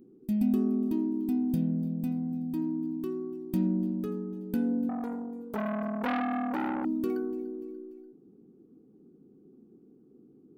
Pretty Pluck Sound
Made on FL5 back in 2005 for one of my first rap beats.. used a pluck instrument on FL5 to create this loop . Has a harmony on the second time around on a higher octave.
Beautiful, Emotion, Emotional, FL5, Fruity, Good, Hip, HipHop, Hop, Loops, Pluck, Pretty, Rap, Sound